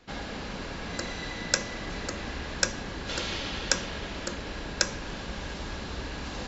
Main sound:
valve